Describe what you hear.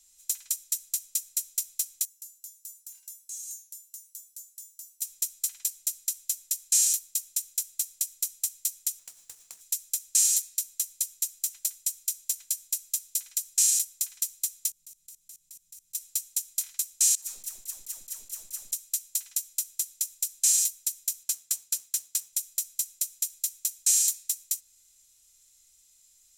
140-hi-hat loop
hihat, hi-hats, hihats, loop